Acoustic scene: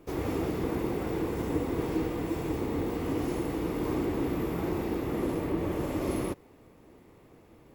subway